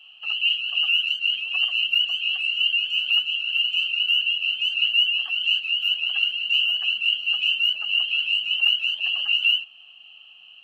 Holy crap these little frogs are loud!! Recorded at a pond near our house.